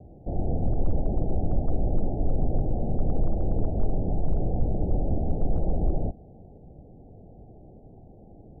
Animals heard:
Pine Warbler, Wood Thrush